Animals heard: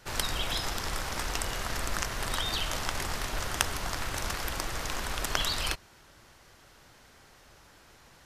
Red-eyed Vireo